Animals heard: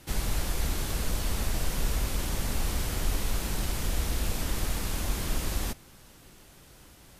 Winter Wren